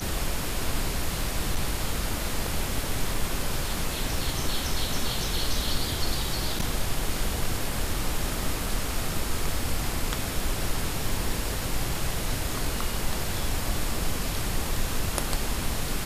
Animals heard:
Ovenbird